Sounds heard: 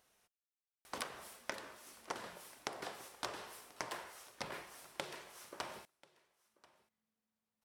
footsteps